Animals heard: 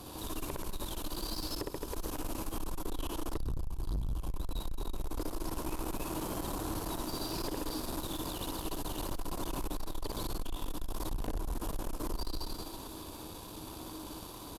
Eurasian Skylark, Hawaii Amakihi